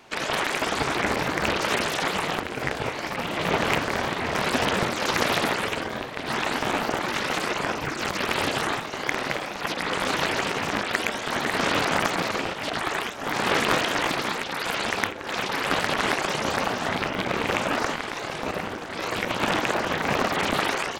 Ions battering the dome of consciousness.